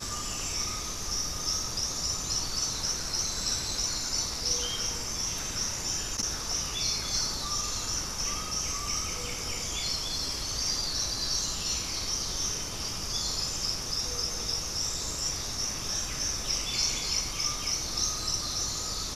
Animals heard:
Black-throated Antbird, Bluish-fronted Jacamar, Undulated Tinamou, White-winged Becard, unidentified bird